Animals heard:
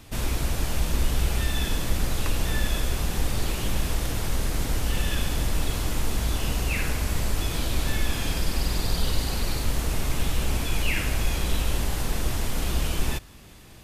Blue Jay, Pine Warbler, Red-eyed Vireo, Veery